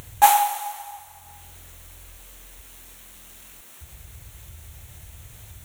Tonic FX Shaker
This is an electronic shaker like effect sample. It was created using the electronic VST instrument Micro Tonic from Sonic Charge. Ideal for constructing electronic drumloops...